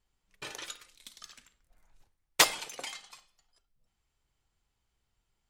FX SaSc Glass Tiles Shatter Crash
Glass Tiles Shatter Crash
Crash, Glass, Shatter, Tiles